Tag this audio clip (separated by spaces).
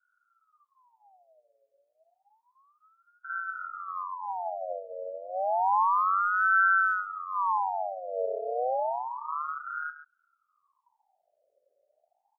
sci-fi bass synthsizer ambience outher backgroung creepy deep remix electro pad dark suspence score space synth spooky soundscape soundesign ambient low illbient filter film atmosphere reverb processed soundtrack